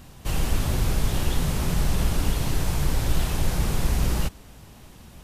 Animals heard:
Red-eyed Vireo